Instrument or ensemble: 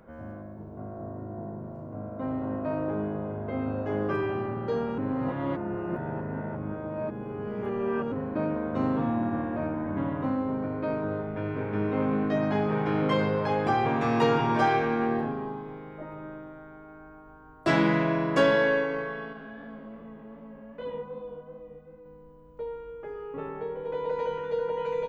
solo piano